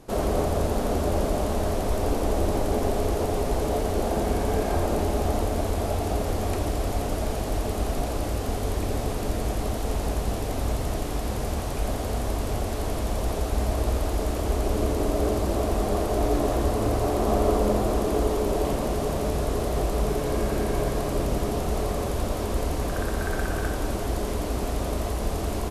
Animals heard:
Downy Woodpecker